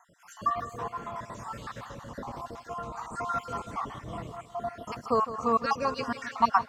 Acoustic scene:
crowded indoor